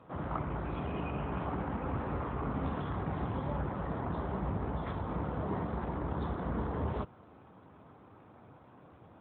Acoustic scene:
subway station